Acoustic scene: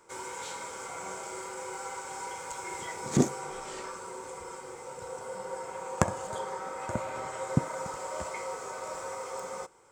restroom